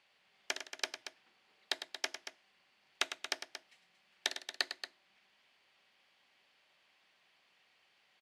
Mysounds HCP Maëlle square
This is one of the sounds producted by our class with objects of everyday life.
Pac, France